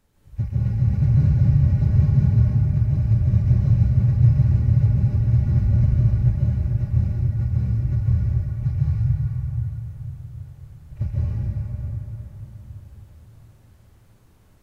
Haptic Feedback
Cell phone vibrating on a hard surface, recorded from within.
I put a HTC Wildfire smartphone on top of a turned-over plastic IKEA bin and a Zoom H2 under it.
touchpad, communication, type, input, typing, nokia, phone, handy, cell, interaction, telephone, device, touchscreen, vibrator, smartphone, technology, mobile, touch-screen, vibration, touch-pad